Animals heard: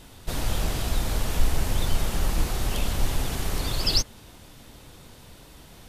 Chestnut-sided Warbler, Red-eyed Vireo